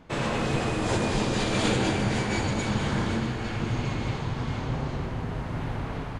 Motorway-Traffic-Jet-Airliner-Flyover
Motorway jubnction with overfling airliner
Jet, Motorway, Jet-Arliner, Traffic, Airplane